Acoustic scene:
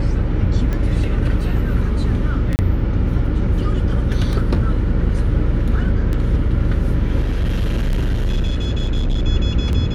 car